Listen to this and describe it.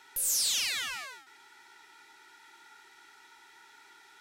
sfx-fuzz-sweep-4
Made with a KORG minilogue